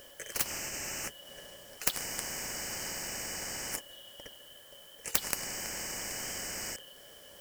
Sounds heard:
fire